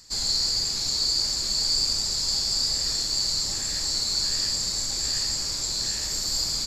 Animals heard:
unidentified bird